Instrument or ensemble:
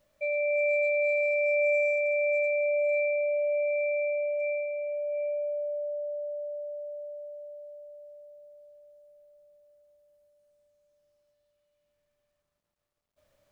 vibraphone